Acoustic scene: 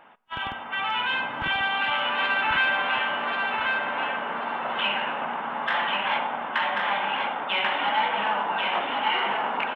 subway station